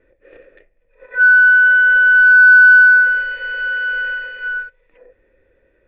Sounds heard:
wind instrument and woodwind instrument, musical instrument, music